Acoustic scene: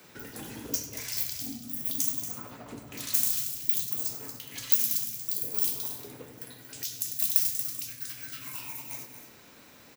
restroom